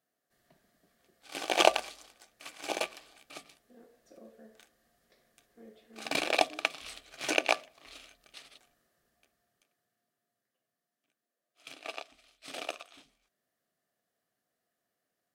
Crunching noises
The noise of someone stepping on something crunchy
crunching, crushing, smushing, squashing, squishing, stepping, stomping